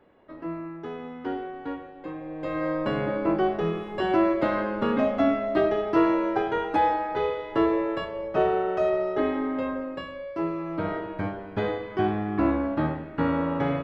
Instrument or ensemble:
solo piano